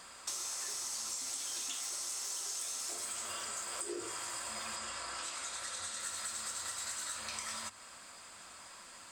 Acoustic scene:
restroom